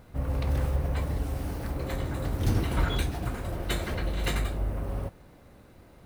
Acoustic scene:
bus